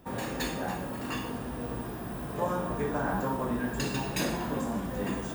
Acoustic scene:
cafe